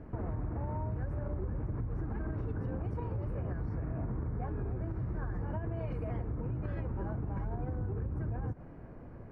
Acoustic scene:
car